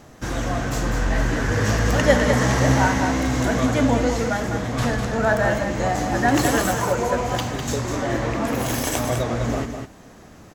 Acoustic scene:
restaurant